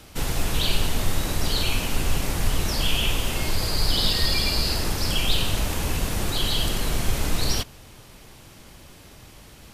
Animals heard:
Eastern Wood pewee, Pine Warbler, Red-eyed Vireo, Wood Thrush